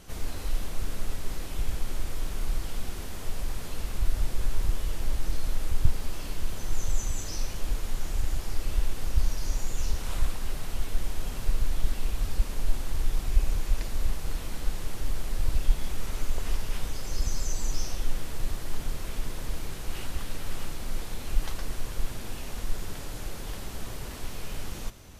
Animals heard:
American Redstart